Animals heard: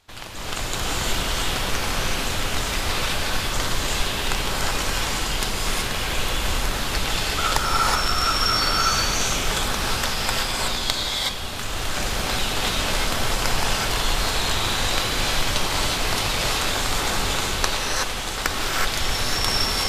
American Crow, Black-throated Green Warbler, Red-eyed Vireo, Red-winged Blackbird